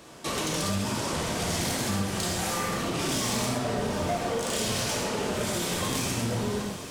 Asda checkouts
Around the checkouts at my local Asda supermarket. The sound of people talking, items being scanned, bags being packed, security alarms, self-serve checkouts, several announcements and more.